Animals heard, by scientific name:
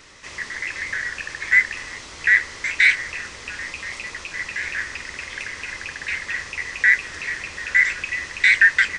Boana bischoffi, Sphaenorhynchus surdus